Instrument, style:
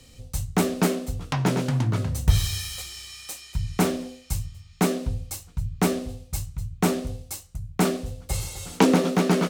drum kit, rock